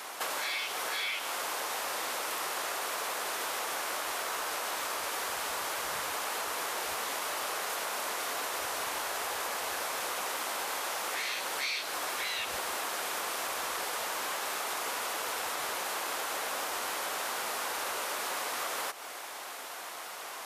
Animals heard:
Steller's Jay